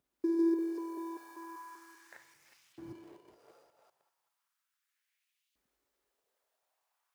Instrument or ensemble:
mbira dzavadzimu nyamaropa